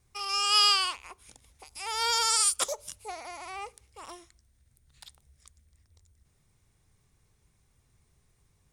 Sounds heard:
crying and sobbing, human voice